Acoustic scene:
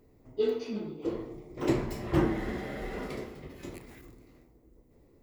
elevator